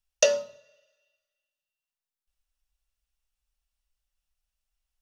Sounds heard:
cowbell, bell